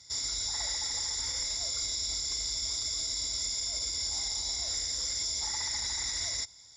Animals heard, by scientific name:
Boana albopunctata, Physalaemus cuvieri